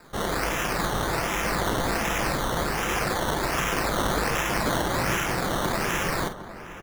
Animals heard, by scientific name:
Chorthippus brunneus